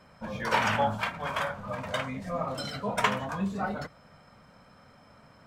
Pub Ambience
A stereo field recording of entering a pub in Wales, UK. Languages heard are Welsh and English. Zoom H2 front on-board mics.